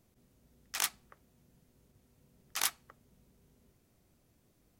DSLR Sutter
Foley recording of a Canon DSLR, 80D camera.